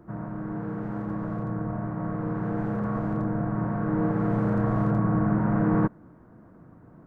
You can't do justice to a sound without listening forward and backward. Rhodes, distortion: too intimate to be married.